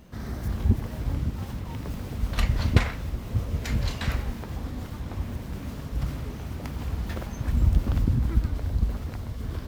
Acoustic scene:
residential area